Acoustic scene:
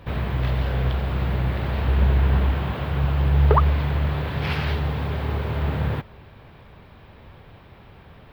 residential area